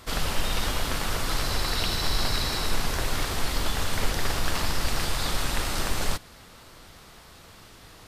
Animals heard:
Pine Warbler